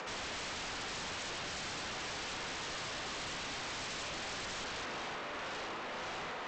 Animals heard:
Hermit Thrush